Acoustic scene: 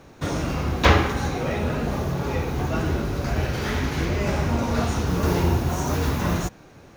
restaurant